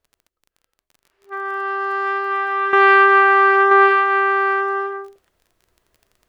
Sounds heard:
trumpet, brass instrument, musical instrument, music